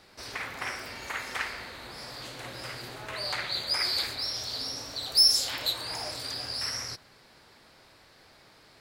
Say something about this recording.
20060413.swifts.traffic
swifts screeching on a background of streetnoise and traffic /chillidos de vencejos sobre un fondo de ruido de calle y trafico
traffic, ear-to-the-earth, swifts, field-recording, birds, city, streetnoise